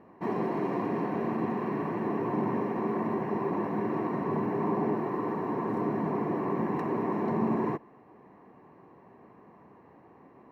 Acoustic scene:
car